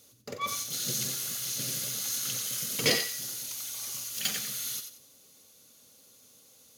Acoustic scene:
kitchen